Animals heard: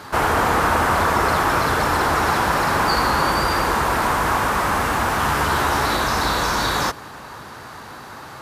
Broad-winged Hawk, Ovenbird